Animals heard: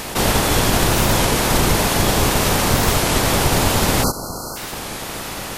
Blue Jay